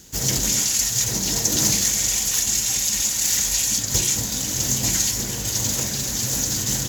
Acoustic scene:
kitchen